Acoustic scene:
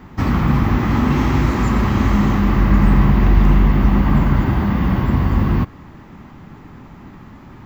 street